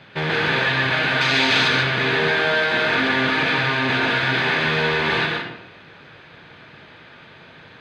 i made this with garage band 2 and i think it's cool rock music hope you in yoy.p.s. more coming soon